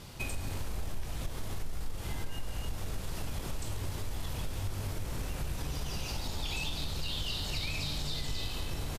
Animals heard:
Chestnut-sided Warbler, Ovenbird, Scarlet Tanager, Wood Thrush